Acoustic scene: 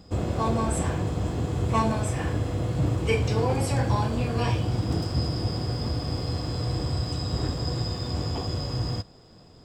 subway